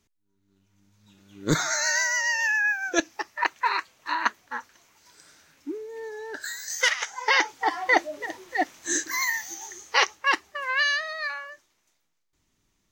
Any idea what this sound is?
Aukward smile
Awkward-smile bad-smile smile laughing-loud smiling fun audacity funny
audacity, Awkward-smile, bad-smile, fun, funny, laughing-loud, smile, smiling